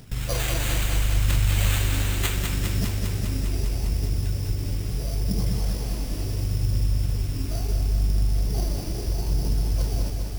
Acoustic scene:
elevator